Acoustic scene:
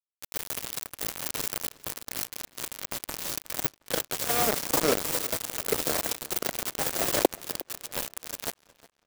crowded indoor